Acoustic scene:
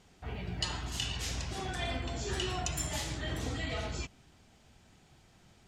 restaurant